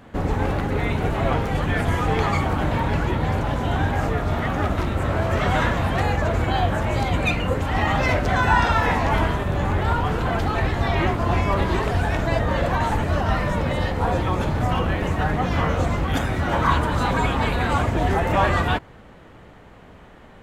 Disembarking Riverboat Crowd
A crowd of tourists disembark from the Belle of Cincinnati after a tour along the Ohio River. Crowd moves from right to left in the stereo image. There may be some mention of stepping in duck poop by one of the tourists, but I will leave that up to you to confirm.
GEAR: Zoom H6, XYH-6 X/Y capsule (120 degree stereo image), Rycote Windjammer, mounted on a tripod.
ADPP, belle, boat, boats, cincinnati, dock, ohio, river, riverside, shore, tourism, waterway, waves